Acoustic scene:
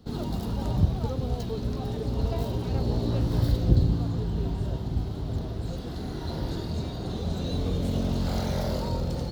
street